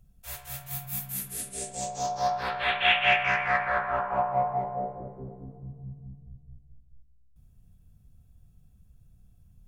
filter movement
organic, weird